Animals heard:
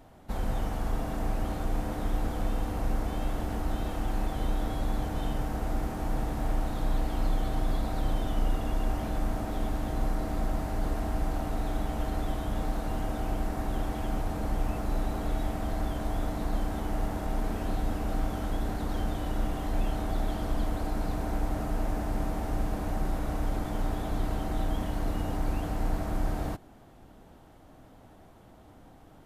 Black-capped Chickadee, Common Yellowthroat, Purple Finch, Red-breasted Nuthatch